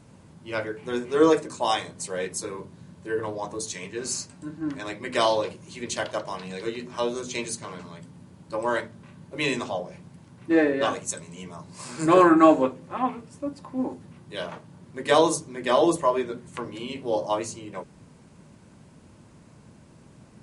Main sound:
speech